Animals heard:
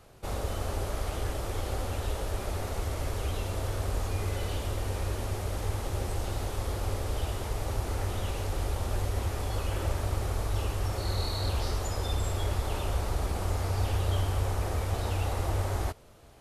Red-eyed Vireo, Song Sparrow, Wood Thrush